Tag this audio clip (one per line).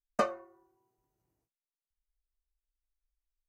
conga
god
home
open
real
record
trash